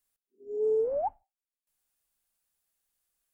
S Spawn Whoosh
whoosh effect of player spawning
appear, effect, magic, player, whoosh